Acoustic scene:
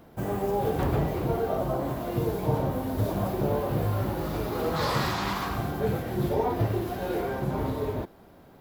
cafe